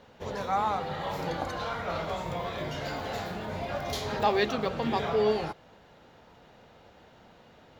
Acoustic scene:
crowded indoor